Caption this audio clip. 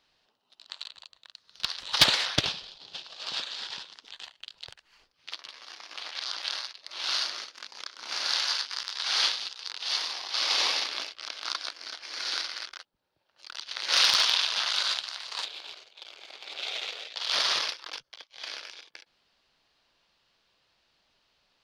Stainless Steel Scrub Pad recorded with a piezzo mic